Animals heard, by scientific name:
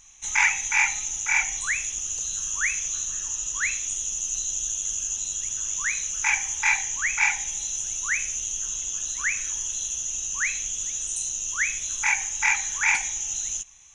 Leptodactylus fuscus, Scinax fuscovarius